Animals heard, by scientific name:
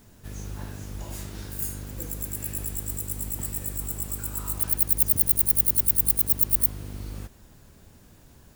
Pholidoptera stankoi